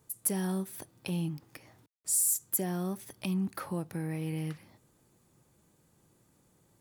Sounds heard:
female speech and woman speaking, speech, human voice